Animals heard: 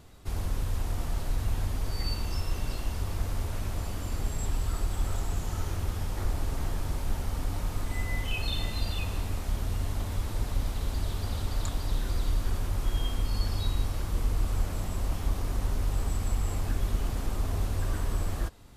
American Crow, Golden-crowned Kinglet, Hermit Thrush, Ovenbird, Red-winged Blackbird